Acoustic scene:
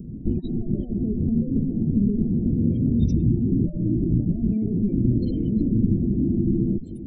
cafe